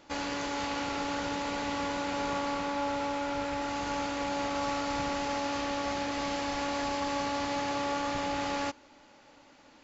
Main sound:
fan